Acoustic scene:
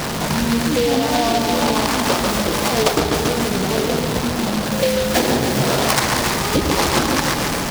cafe